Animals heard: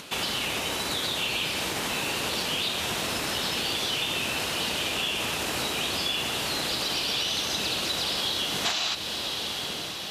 Black-throated Blue Warbler, Black-throated Green Warbler, Eastern Wood pewee, Ovenbird, Red-eyed Vireo